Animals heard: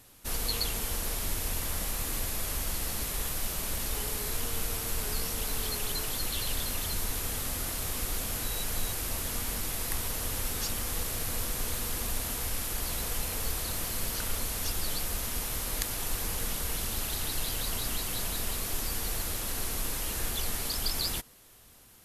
Eurasian Skylark, Hawaii Amakihi, House Finch, Warbling White-eye